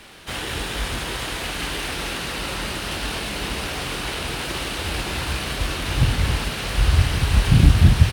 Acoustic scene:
park